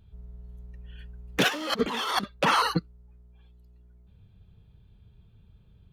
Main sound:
cough